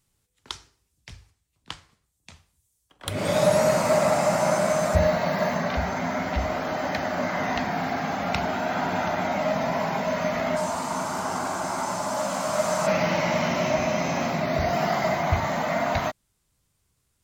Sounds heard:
footsteps, vacuum cleaner